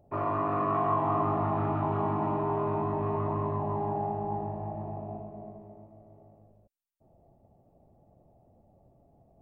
Deep Pass By
Made this with my accordion, use any way you want.
space-probe-pass-by, deep-understanding, just-found-out